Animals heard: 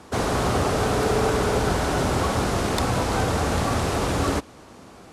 Canada Goose